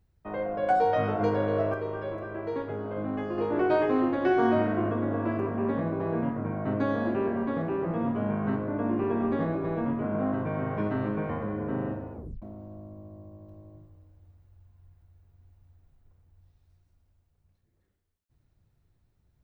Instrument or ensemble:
solo piano